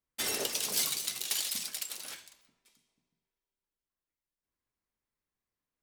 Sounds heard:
shatter, glass